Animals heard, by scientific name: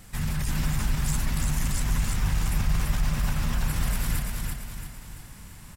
Chorthippus brunneus